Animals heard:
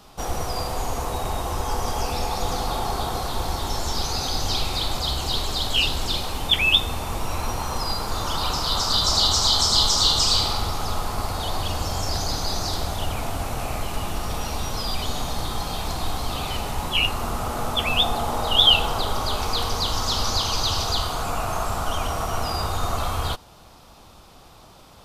American Robin, Black-capped Chickadee, Black-throated Green Warbler, Blackburnian Warbler, Chestnut-sided Warbler, Ovenbird, Pine Warbler, Red-eyed Vireo, Scarlet Tanager